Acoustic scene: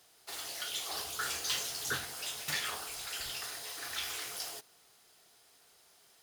restroom